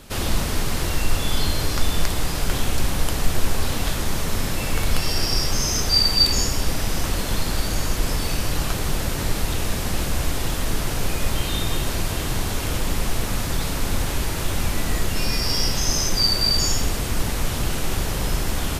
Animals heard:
Black-throated Green Warbler, Hermit Thrush